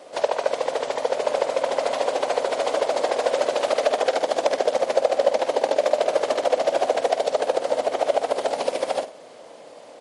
A brief sound clip of a helicopter landing on the Wellington waterfront.